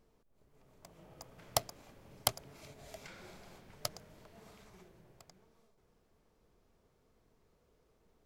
The sound contains clicks of the computer's mouse and it is also hearable some background hum and some people talking far away. Because of that noise, the Edirol R-09 HR portable recorder was placed very close to the source. It was recorded insude the upf poblenou library.